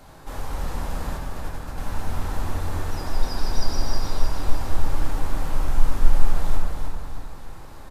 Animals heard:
Yellow-rumped Warbler